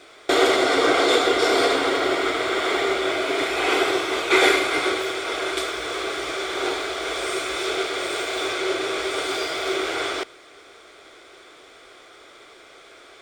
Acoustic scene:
subway